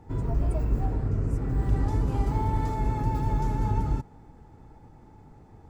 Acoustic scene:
car